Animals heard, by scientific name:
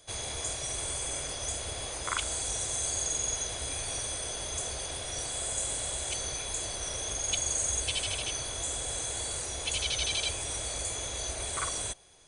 Phyllomedusa distincta, Scinax rizibilis